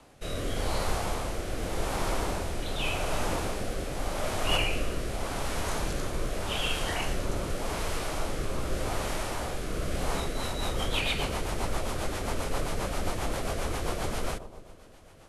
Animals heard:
Black-throated Green Warbler, Blue-headed Vireo